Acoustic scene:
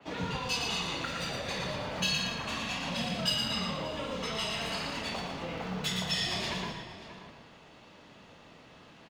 cafe